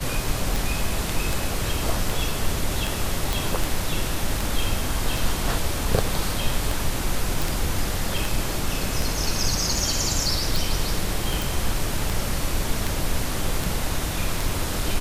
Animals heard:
American Robin, Nashville Warbler, Northern Parula